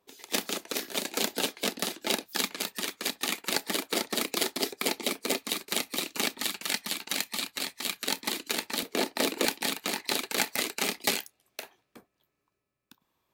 Two computer speakers rubbing together
class, MTC500-M002-s14, sounds